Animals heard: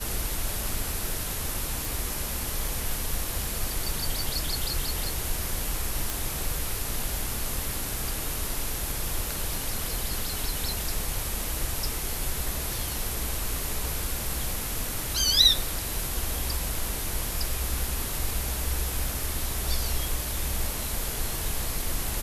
Hawaii Amakihi, Warbling White-eye